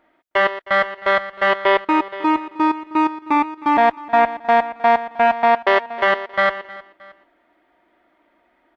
MS Gate 2
Loop from Korg MS 2000
sound, synthie, korg, siel, loop, bpm, trancegate, sample, 2000, gate, c64